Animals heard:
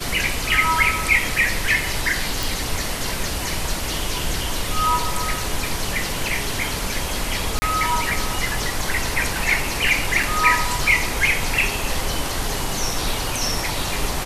Tropical Boubou, Yellow-whiskered Greenbul